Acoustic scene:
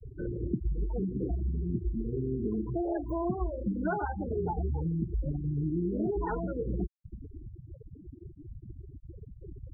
restaurant